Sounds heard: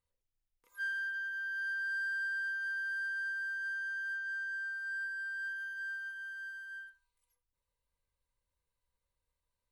wind instrument and woodwind instrument, musical instrument, music